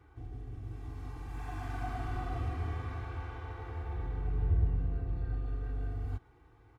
Wind space nebula
Harsh Atonal harmonic wind texture, created by banks of bandpass and peak/notch resonant noise filters randomly flowing up and down. Created in Max/Msp and mastered in Logic 7 Pro.
wind, competition, nebula, space